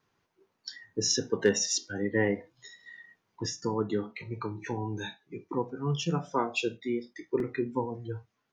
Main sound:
sigh